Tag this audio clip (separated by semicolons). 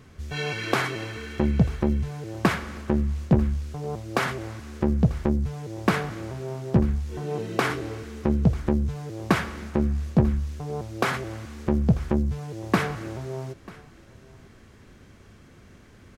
game; gamedev; gamedeveloping; games; gaming; indiedev; indiegamedev; loop; music; music-loop; Philosophical; Puzzle; sfx; Thoughtful; video-game; videogame; videogames